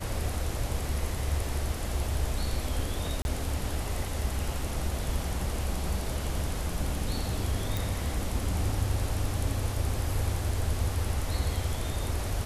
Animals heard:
Eastern Wood-Pewee